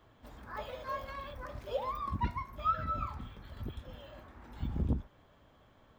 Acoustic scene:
residential area